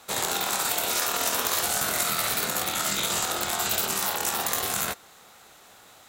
PERC1rattle
Some rapid processed percussion
percussion-loop, beat, processed, percs, rhythm, fast